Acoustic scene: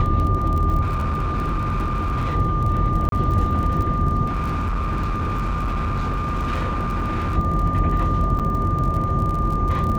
bus